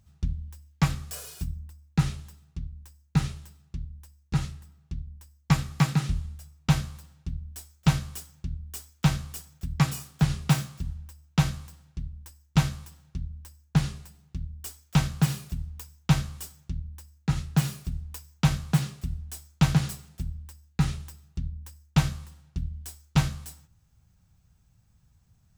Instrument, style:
drum kit, rock